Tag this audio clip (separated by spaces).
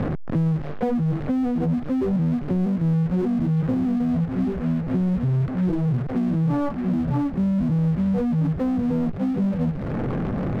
delay guitar guitarloop iceland larusg